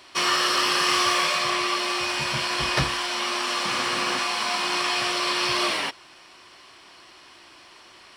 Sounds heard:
footsteps, vacuum cleaner